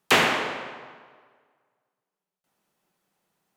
Large Bright Plate 01
Impulse response of a large German made analog plate reverb. Pre-EQ was used to brighten up an unusually dark sounding model of this classic 1950's plate. There are 5 of this color in the pack, with incremental damper settings.
IR, Impulse, Reverb, Plate